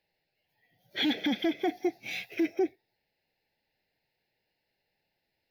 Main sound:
laughter